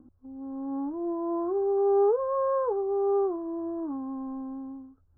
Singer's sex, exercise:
female, arpeggios